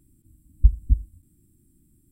A dragon or monster heartbeat